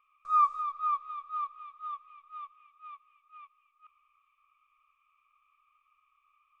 reinsamba Nightingale song seagull1-indub-rwrk
reinsamba made. the birdsong was slowdown, sliced, edited, reverbered and processed with and a soft touch of tape delay.
spring, peace, natural, happy, soundesign, seagull, delay, summer, ambient, bird, echo, effect, funny, tape, electronic, dub, reverb, score, reggae, nightingale, flying, fx, space, birdsong, animal